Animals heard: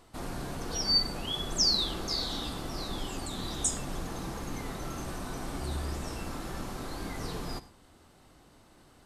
Rufous-collared Sparrow